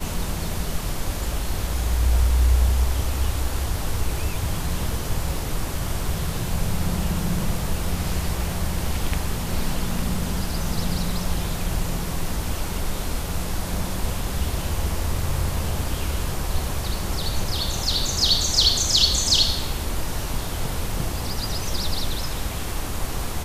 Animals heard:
Magnolia Warbler, Ovenbird